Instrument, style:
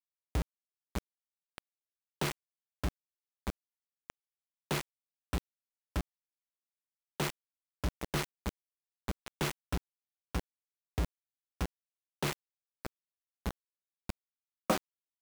drum kit, funk